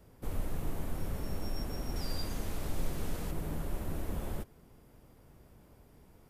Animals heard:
Black-throated Green Warbler